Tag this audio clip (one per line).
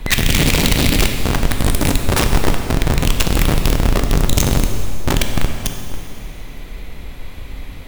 alien
supernatural